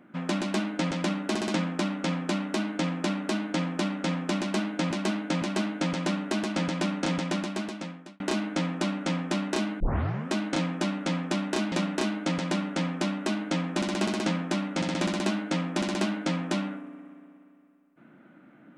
MIDI timpani piece for some heroic/menacing/comedy visual art or theatrical play.